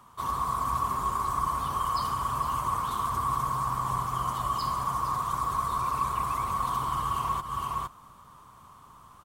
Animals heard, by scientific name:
Magicicada tredecim